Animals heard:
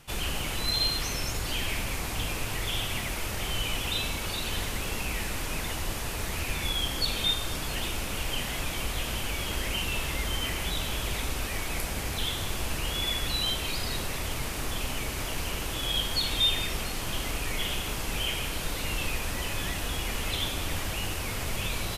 American Robin, Hermit Thrush